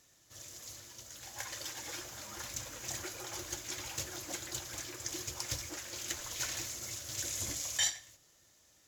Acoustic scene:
kitchen